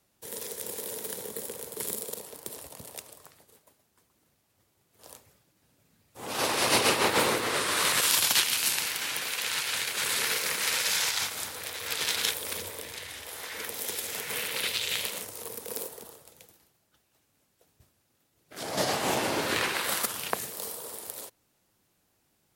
SAND POUR
Grabbing sand and pourring it on a pile of sand. Close perspective
pour, sable, pouring, sand, texture, grain, grabbing